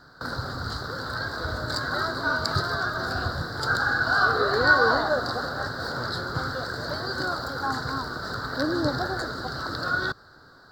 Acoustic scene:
park